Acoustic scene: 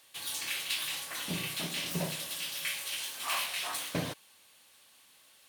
restroom